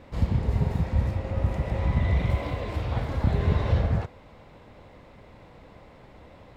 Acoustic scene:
residential area